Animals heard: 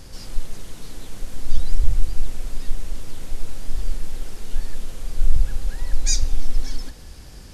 Chinese Hwamei, Hawaii Amakihi